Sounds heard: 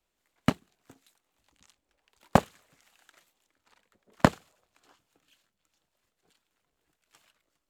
wood